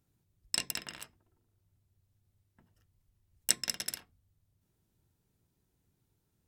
pencil drop 2
2B goldfaber pencil being dropped on table.
Recorded with H5 Zoom with NTG-3 mic.